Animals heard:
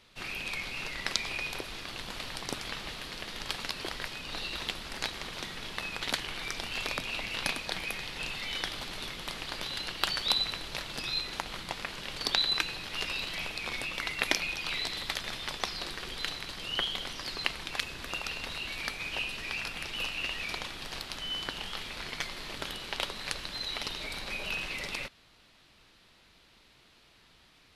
Iiwi, Red-billed Leiothrix